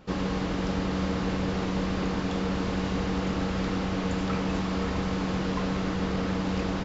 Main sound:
pump